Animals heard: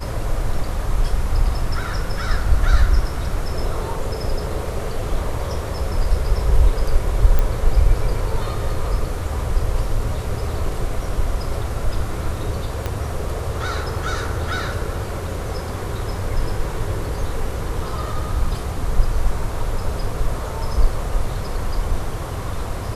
American Crow, Canada Goose